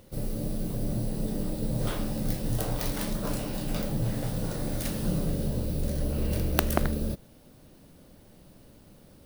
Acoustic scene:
elevator